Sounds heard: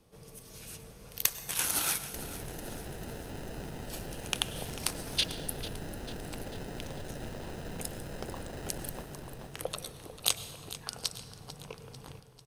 chewing and mastication